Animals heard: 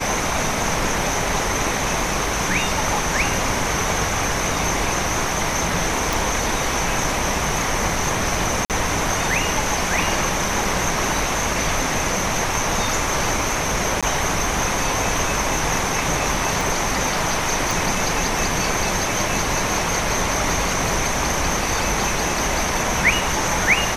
Slate-colored Boubou